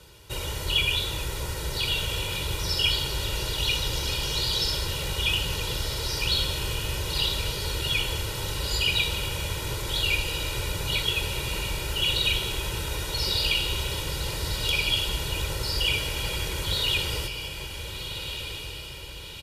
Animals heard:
Ovenbird, Red-eyed Vireo, White-throated Sparrow